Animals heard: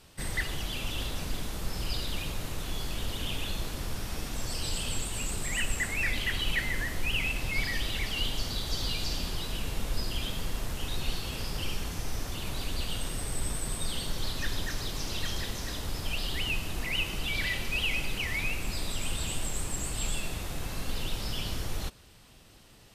American Robin, Black-and-white Warbler, Black-throated Blue Warbler, Black-throated Green Warbler, Ovenbird, Red-eyed Vireo, Rose-breasted Grosbeak, Unknown